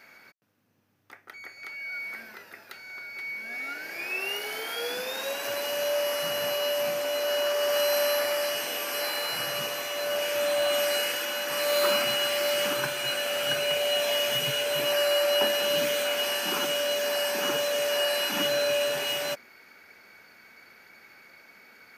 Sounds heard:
vacuum cleaner